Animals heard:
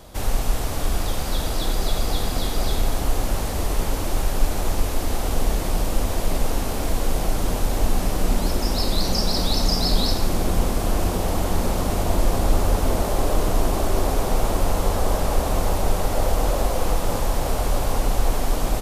Common Yellowthroat, Ovenbird